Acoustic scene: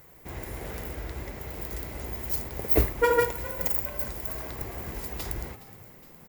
residential area